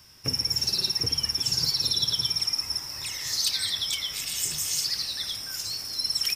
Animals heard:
Chestnut Weaver, Red-backed Scrub-Robin